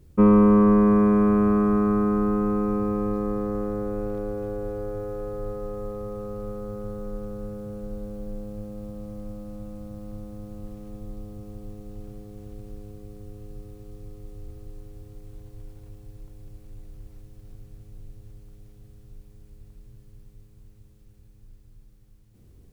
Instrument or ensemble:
grand piano